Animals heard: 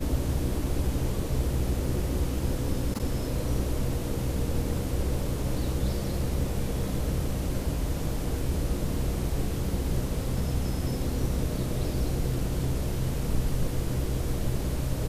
Black-throated Green Warbler, Magnolia Warbler